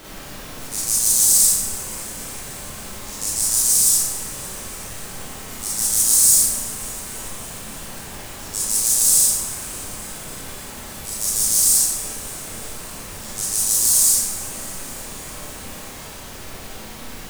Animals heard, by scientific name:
Chorthippus dorsatus